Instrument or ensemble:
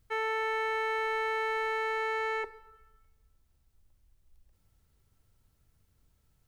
accordion